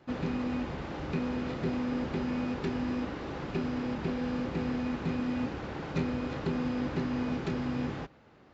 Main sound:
slide rail